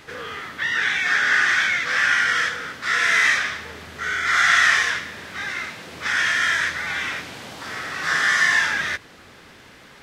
Full of crows flying and cawing over their nests in the trees, lot of wind.
Sony PCM D100
Recorded the 18 of april 2020, 11 AM.